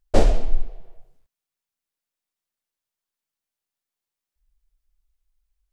Missile Blast 2
A rocket launching sound slightly edited with some EQ an extra layer to make it sound deeper. Derived from a rocket being launched on 2020's Guy Fawkes night.